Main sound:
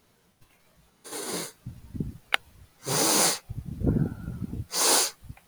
sniff